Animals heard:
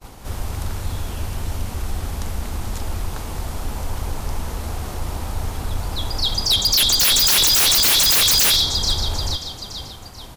Blue-headed Vireo, Ovenbird